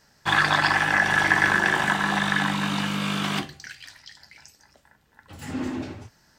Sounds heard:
coffee machine, wardrobe drawer open close